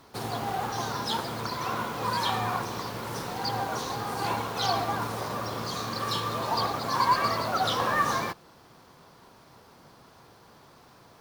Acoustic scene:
residential area